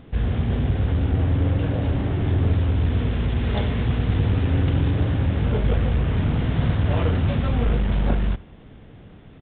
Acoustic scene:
bus